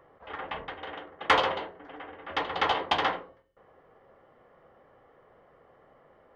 Recording of me rattling an old metal filing cabinet door.